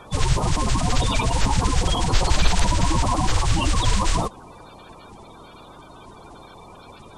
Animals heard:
Blue-headed Vireo, Red-eyed Vireo